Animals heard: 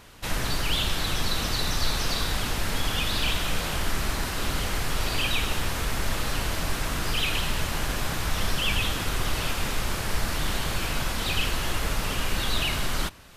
Ovenbird, Red-eyed Vireo